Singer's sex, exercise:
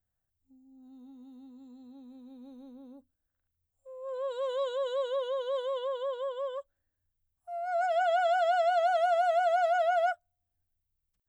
female, long tones